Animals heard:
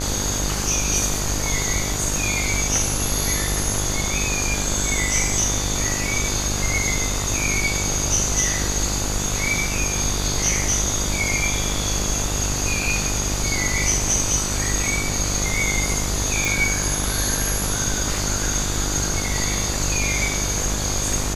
White-necked Thrush, unidentified bird